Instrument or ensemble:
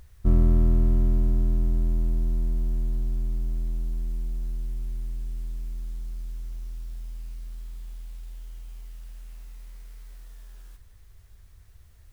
fm piano